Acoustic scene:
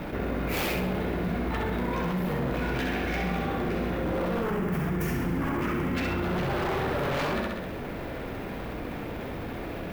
cafe